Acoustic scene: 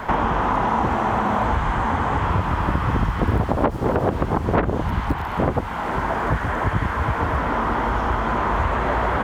street